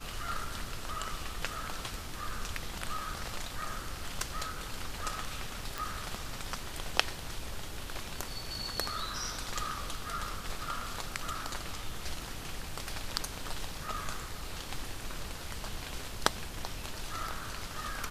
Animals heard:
American Crow, Black-throated Green Warbler